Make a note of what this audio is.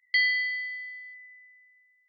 complete sound
Short bell sound for complete notification.
short, complete, bell